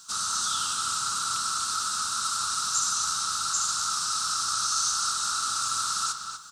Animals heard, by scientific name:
Magicicada septendecula